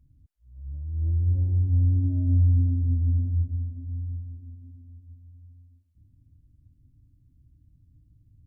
rnd moan30
ambient organic moan sound
ambience, organic, ambient, moan, atmosphere, outdoor, dark, random, horror